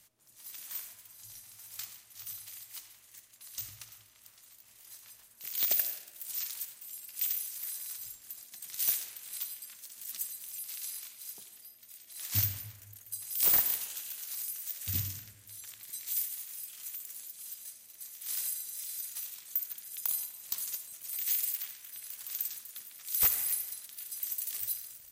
Several different types of chains that are shaken together. Recorded with Audacity.